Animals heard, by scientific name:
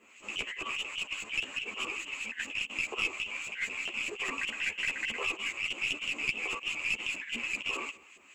Boana bischoffi, Boana faber, Leptodactylus latrans, Sphaenorhynchus surdus